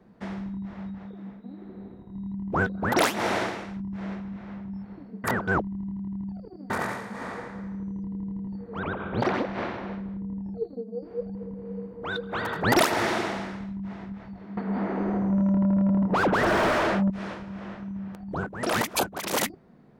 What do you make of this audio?
starObject Resostan
Careless asteroid whispers in the dark (of space).